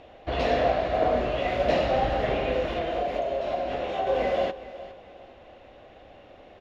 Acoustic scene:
subway station